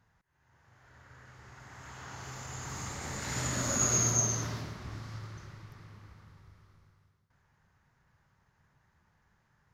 Car Pass Whistling - CherryGardens
Car passes on a country road, right to left making a whistling sound. I stopped on the side of the road to have a break and took the opportunity to grab some binaural field-recordings.
automobile, car-pass, country-road, field-recording